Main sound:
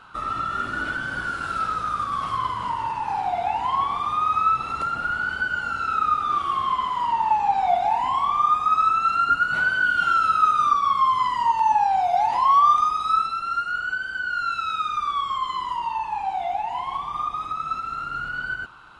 siren